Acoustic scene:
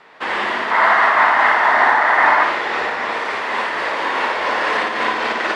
street